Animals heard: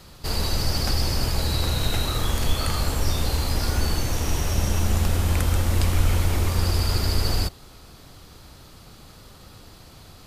American Crow, American Robin, Dark-eyed Junco, Red-breasted Nuthatch, Winter Wren